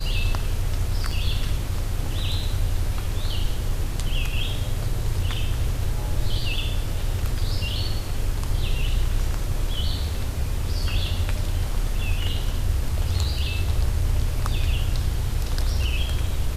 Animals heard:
Red-eyed Vireo